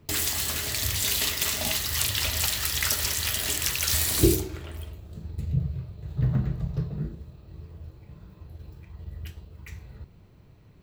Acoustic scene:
restroom